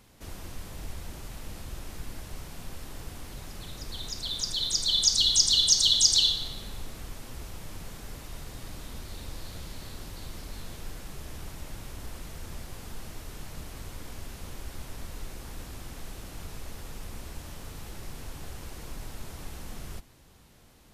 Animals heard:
Ovenbird